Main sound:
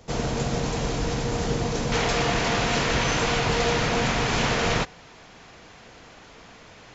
fan